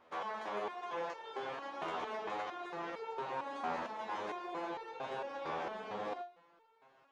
baseball sounds
This is a long track from a baseball game taken in 2008. There are several different typical professional baseball crowd sounds.
baseball, crowd, stadium, noises, crowds, ballpark